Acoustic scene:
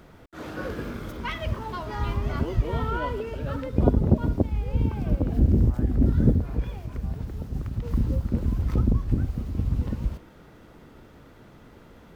residential area